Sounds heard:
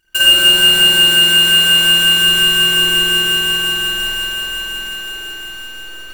musical instrument, music